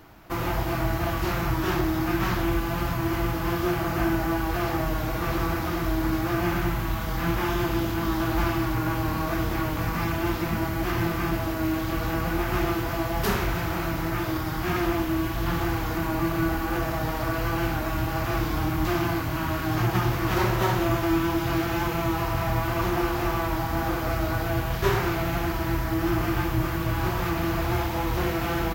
Fly in a bathroom // Kärpänen kylpyhuoneessa
Fly flying in an echoing room, sometimes hitting the wall. Air conditing hums.
Kärpänen lentelee kaikuvassa huoneessa, osuu välillä seinään. Ilmastoinnin huminaa.
Paikka/Place: Suomi / Finland / Nummela
Aika/Date: 30.08.2003